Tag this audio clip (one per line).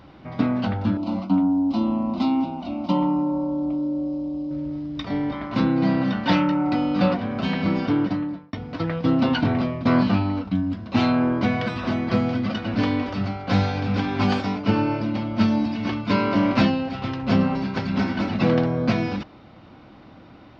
Rock
Folk
Acoustic
Creationary
Guitar